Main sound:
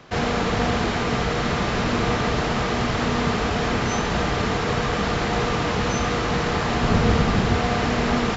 fan